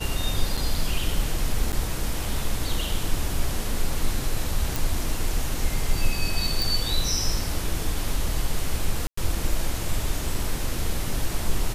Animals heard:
Black-throated Green Warbler, Hermit Thrush, Red-eyed Vireo